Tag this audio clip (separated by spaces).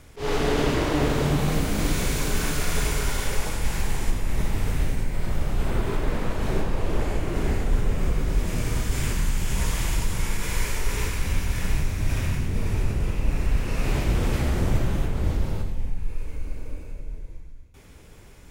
panicking pain psycho scare psychosis ghostly scary horrifying horror psychotic panic painful attack ghost